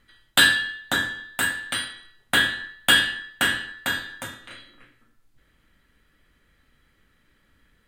Schmiede reinkommen
Walking from street into an old smithy
3d-recording, anvil, binaural, country, country-life, countryside, field-recording, smithy, village